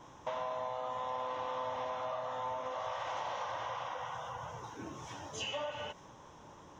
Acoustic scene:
subway station